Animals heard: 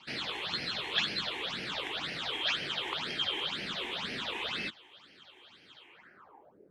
Blue Jay, Red Squirrel, Yellow-rumped Warbler